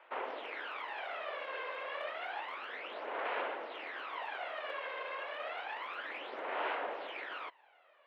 Stream Rapids 2
creek, marsh, outdoor, river, stream, streaming, water